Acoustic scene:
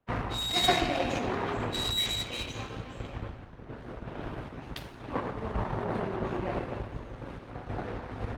subway station